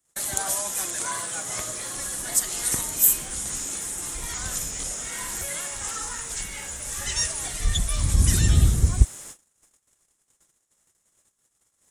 newjersey AC boardwalk mono
Monophonic snippet of Atlantic City Boardwalk recorded with DS-40 and edited in Wavosaur.
atlantic-city, boardwalk